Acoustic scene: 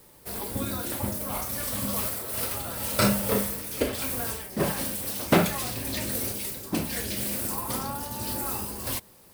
kitchen